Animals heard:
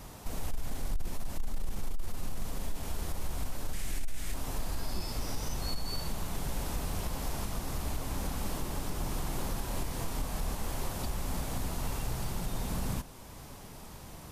Black-throated Green Warbler, Hermit Thrush